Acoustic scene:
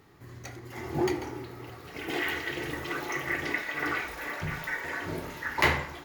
restroom